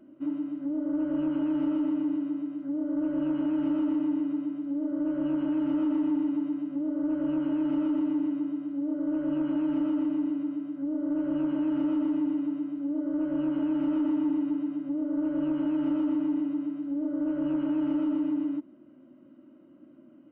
onboard alien craft
on-board a lo fi spaceship from the 50s.